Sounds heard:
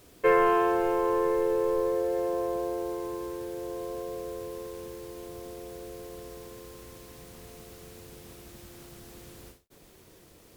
piano, keyboard (musical), musical instrument, music